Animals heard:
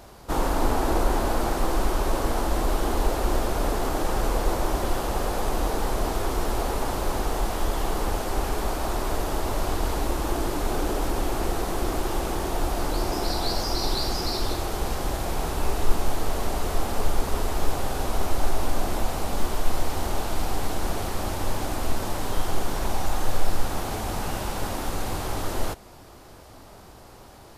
Common Yellowthroat